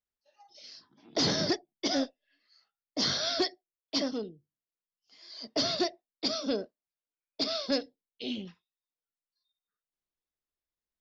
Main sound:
cough